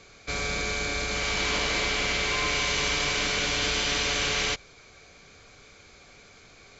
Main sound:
pump